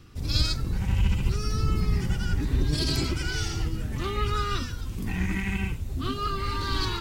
dec2016 goats Kenya Turkana Todonyang
recorded at Turkana Lake, Kenya, December 2016,
senheiser shotgun